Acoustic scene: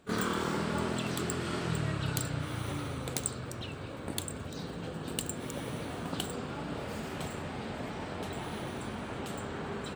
residential area